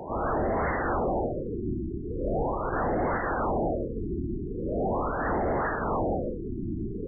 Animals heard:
Eastern Wood-Pewee, unidentified bird